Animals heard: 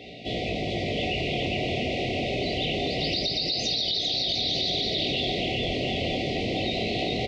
Chestnut-sided Warbler, Red-eyed Vireo